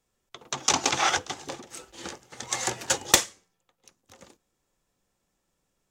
Recording of loading a cartridge into a Nintendo Entertainment System, pushing down, closing the lid and hitting the power button. Recorded with voice memo app on a Samsung Galaxy S4.